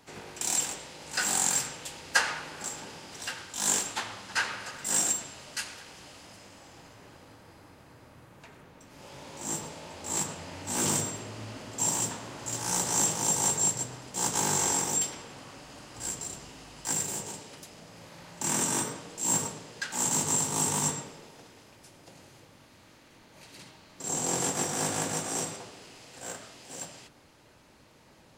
streetlife workers 1
Workers in the facade of a building (Barcelona). Recorded with MD Sony MZ-R30 & ECM-929LT microphone.
street, workers